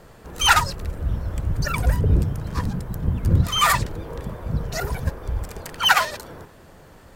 Swing Sound
Swinging on a park swing in the outdoors.
Outdoors, Park-swing, Squeak, Swing